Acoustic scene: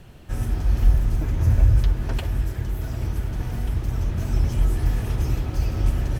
car